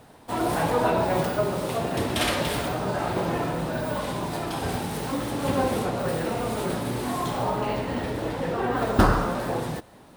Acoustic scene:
crowded indoor